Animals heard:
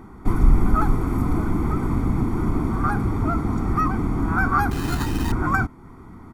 Canada Goose